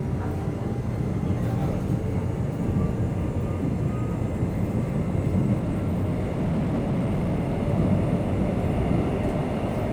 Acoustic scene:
subway